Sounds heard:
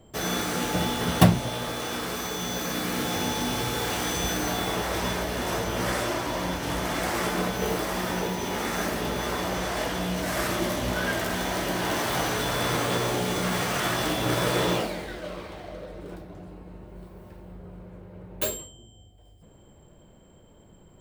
microwave, vacuum cleaner